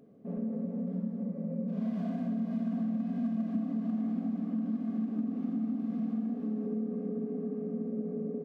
A quiet 30 second track that in some place has a short
motif or melody. Beginning with a 90 second sine wave,
and the wave was repeated, each time the repeated section
subjected to equalization shifts, in this case the Audacity
equalization module where I made modified the initial flat
equalization curve. Different from the multi-band EQ, the
changes are made manually. Followed by changes of pitch,
and also the comb filter which changes the length of
band separation. The last portion of the track has been
harmonically modified. The whole 90 second track was
made of copied or repeated sections and then
has been sized down to 30 seconds by increasing tempo--
shortening the track from beginning to end.